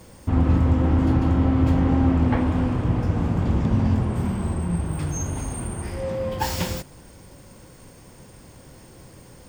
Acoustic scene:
bus